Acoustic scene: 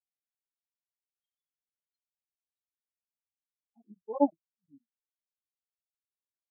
park